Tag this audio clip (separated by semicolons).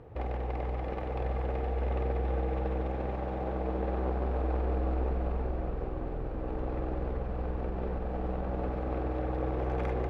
fan; flow; motor; old; rotor; wind